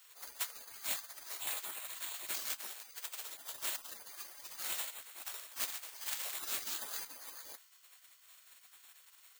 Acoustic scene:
park